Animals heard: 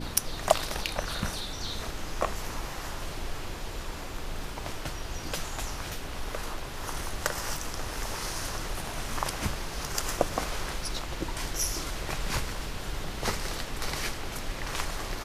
American Redstart, Ovenbird